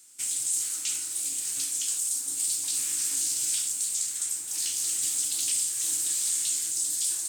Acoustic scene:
restroom